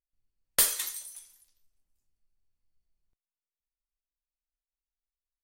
This is a studio recording of a glass bottle being broken on the floor. Three mics were used to capture the sound. It was recorded with Sonar by Cakewalk.